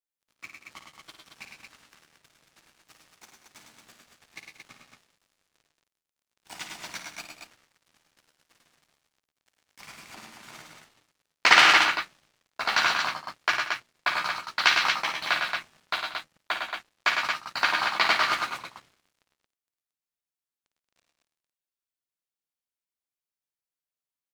pinwheel sounds
I need a very slow propeller sound for a Vue Infinite flythrough. All windmill and prop sounds were too fast and mechanical. I created a sound by letting a fan hit and spin a pinwheel
pinwheel, propeller